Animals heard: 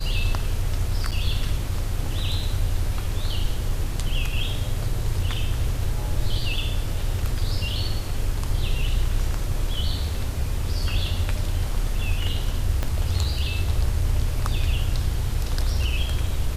Red-eyed Vireo